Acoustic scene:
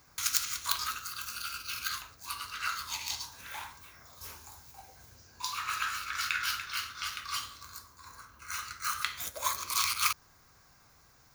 restroom